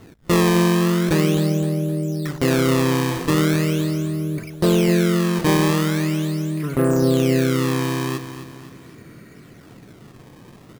Improvised samples from home session..